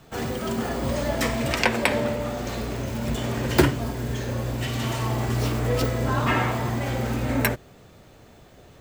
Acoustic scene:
restaurant